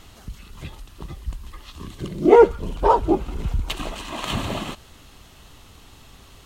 Loud dog bark with echo and splash
A big dog (Rhodesian ridgeback / Great Dane cross) barks loudly with an echo. A splash follows
echo, splash